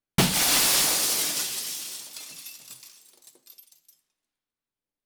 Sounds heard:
shatter, glass